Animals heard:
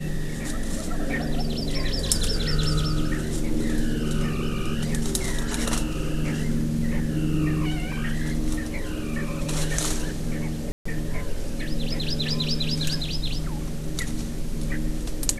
Erckel's Francolin, Hawaii Amakihi